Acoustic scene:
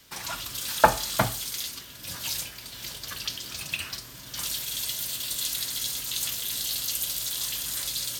kitchen